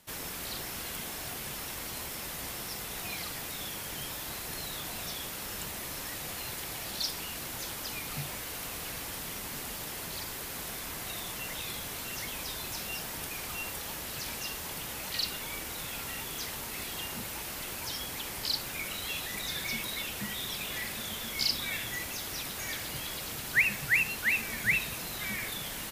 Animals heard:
Slate-colored Boubou